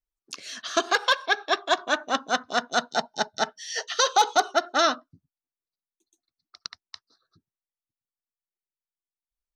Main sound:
laughter